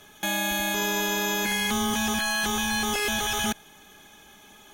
circuitbent Yamaha PSR-12 loop8
bent, circuit, psr-12, sample, yamaha